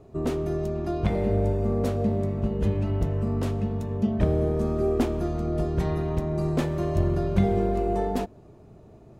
Melancholic Music
background, guitar, loop, Melancholic, music